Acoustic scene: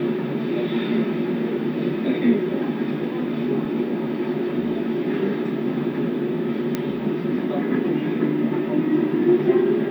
subway